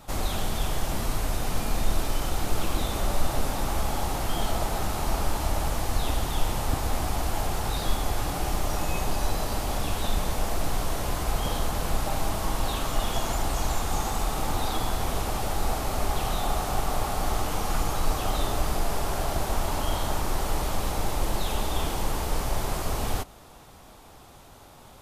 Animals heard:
Blackburnian Warbler, Blue-headed Vireo, Brown Creeper, Red-eyed Vireo